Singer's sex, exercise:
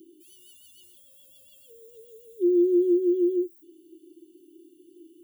female, arpeggios